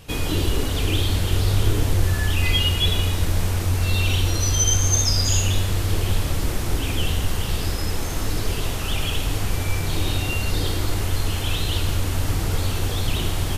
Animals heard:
Black-throated Green Warbler, Hermit Thrush, Red-eyed Vireo